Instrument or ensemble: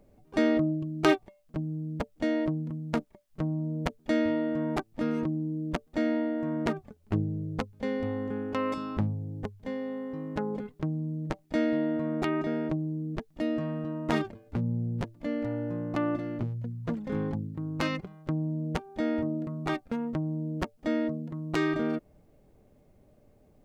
acoustic guitar